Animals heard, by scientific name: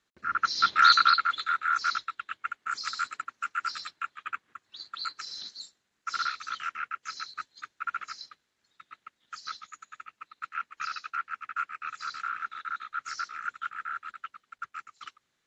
Magicicada septendecim